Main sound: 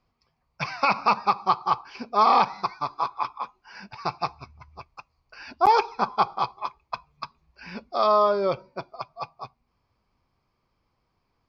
laughter